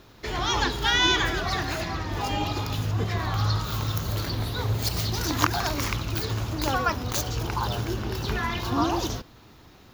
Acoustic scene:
park